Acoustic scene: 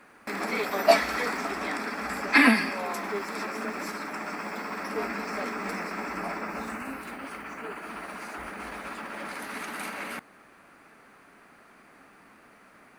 bus